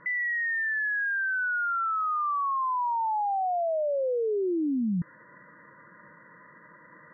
Cartoon Falling....falling
A cartoon slide whistle created from a sine wave in Audacity.
slide, falling, toon, spring, boing, sproing, slide-whistle, fall, cartoon, whistle